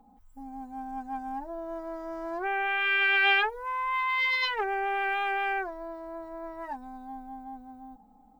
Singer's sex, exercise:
male, arpeggios